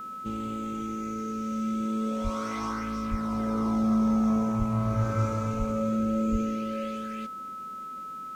Flanged loop effect for a high voltage device of unknown origin. Meant to be layered with sparks, sizzles, the bluuue light, etc.
Vibrotron_1 is what the machine sounds like on standby. Do not get too close.
Vibrotron_2 is what the machine sounds like after you get too close.
flange, high-voltage, machine, alien, electricity, sci-fi, power-station